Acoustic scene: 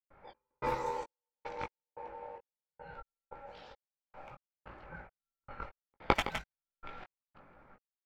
park